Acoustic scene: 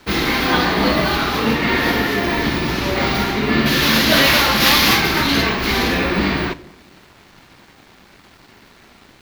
cafe